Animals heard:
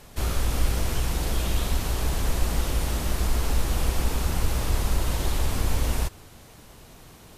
Red-eyed Vireo